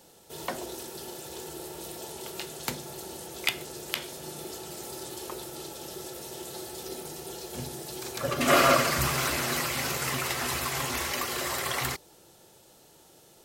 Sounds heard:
running water, toilet flushing